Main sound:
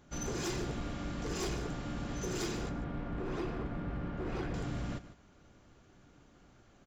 slide rail